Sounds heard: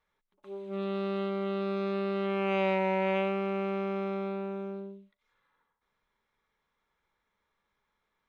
wind instrument and woodwind instrument, musical instrument, music